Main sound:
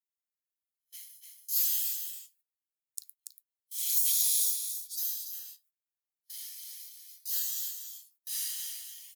sniff